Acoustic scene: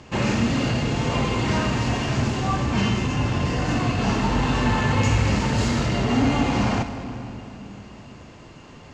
crowded indoor